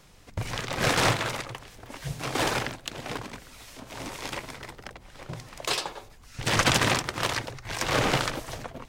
03 hard plastic bag; close
Close; open space; farm
loud plastic bag
open, space, Close, farm